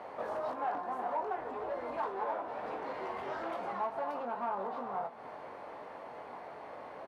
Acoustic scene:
crowded indoor